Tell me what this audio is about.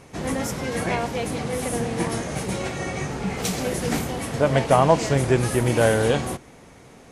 zoo people silly
Walking through the Miami Metro Zoo with Olympus DS-40 and Sony ECMDS70P. More silly people.
animals, field-recording, zoo